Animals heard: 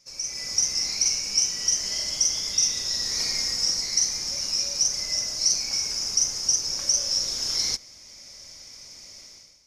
Black-faced Antthrush, Dusky-capped Greenlet, Dusky-throated Antshrike, Hauxwell's Thrush, Plumbeous Pigeon